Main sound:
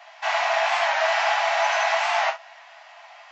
fan